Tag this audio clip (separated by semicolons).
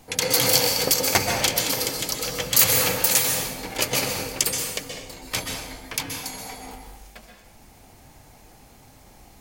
clothes; clothing; hanger; jangle; metal